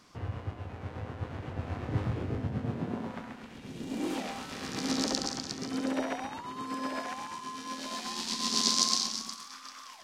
ESERBEZE Granular scape 34
16.This sample is part of the "ESERBEZE Granular scape pack 3" sample pack. 4 minutes of weird granular space ambiance. Another from outer space.
granular, soundscape, electronic, effect, reaktor, drone, space